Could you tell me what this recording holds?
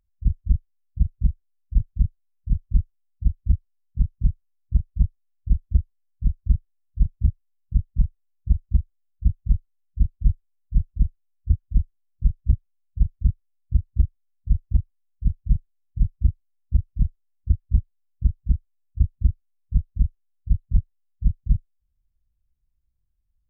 heartbeat-80bpm-limited
A synthesised heartbeat created using MATLAB. Limited using Ableton Live's in-built limiter with 7 dB of gain.
heart-beat, heart, heartbeat, body, human, synthesised